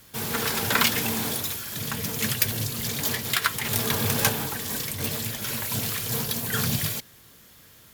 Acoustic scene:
kitchen